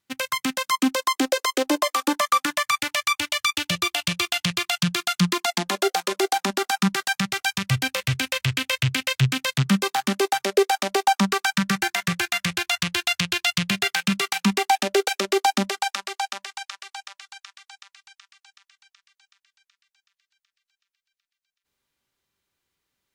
Happy Trance - Bass Chord Progression (Arp2) - 120Bpm
Part of the Happy Trance pack ~ 120 Bpm
These is an original, rhythmatic, catchy bass riff in arpeggio chords, ready to be looped & built upon